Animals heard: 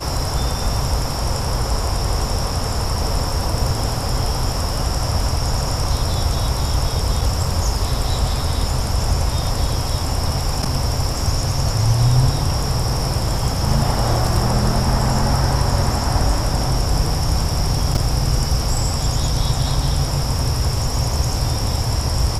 Black-capped Chickadee